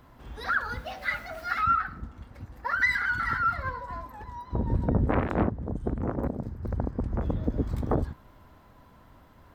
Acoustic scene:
residential area